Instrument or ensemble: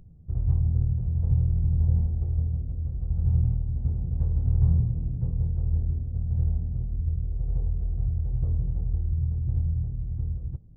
bass drum